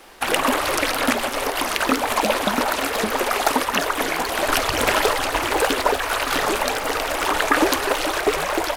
Sounds of rural area - river 1
| - Description - |
Water flowing down a small river
water, stream, flow, creek, river, brook, liquid, relaxing